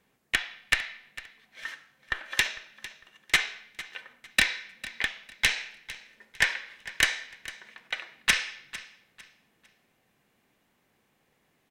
sound made with two pieces of very dry and hard wood. Sennheiser K6-ME62 + K6-ME66 > Shure FP24 >iRiverH120, unprocessed / golpeando dos trozos de madera